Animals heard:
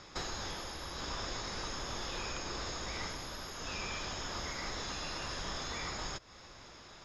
Hauxwell's Thrush